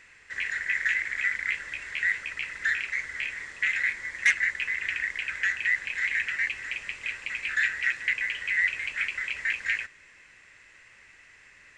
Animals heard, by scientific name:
Boana bischoffi, Sphaenorhynchus surdus